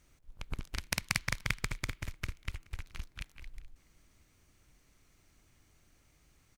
Twisting a child safety cap on a pill bottle for a fat, stuttered click. Nice bottom end that could be accentuated.
bottle, child, MTC500-M002-s13, pill, plastic, ratchet, safety, top